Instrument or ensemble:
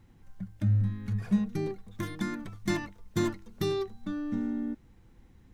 acoustic guitar